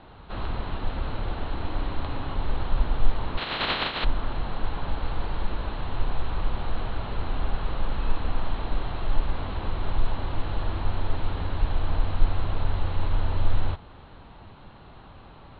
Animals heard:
Black-throated Green Warbler